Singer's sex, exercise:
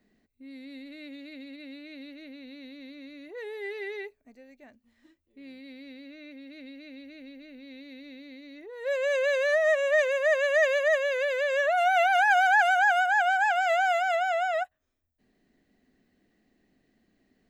female, long tones